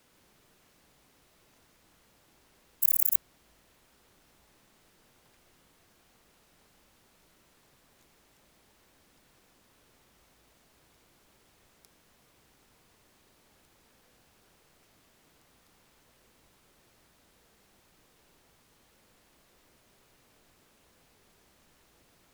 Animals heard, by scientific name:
Pachytrachis gracilis